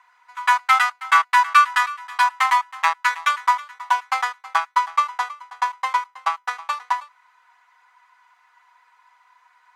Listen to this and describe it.
TR LOOP 0408
loop psy psy-trance psytrance trance goatrance goa-trance goa